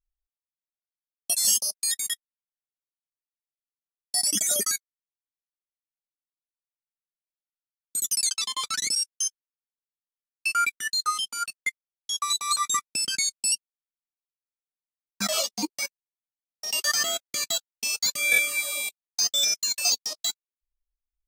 hud/pc sound
Well I made it for my personla project to use it in the holographic scene... Hope it helps somebody.
computer, game, science-fiction